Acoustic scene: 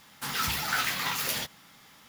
restroom